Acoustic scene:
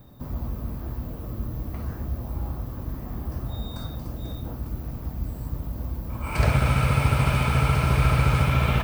residential area